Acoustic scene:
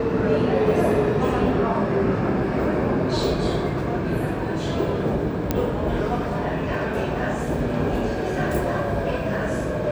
subway station